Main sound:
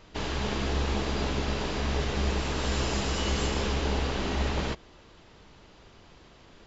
fan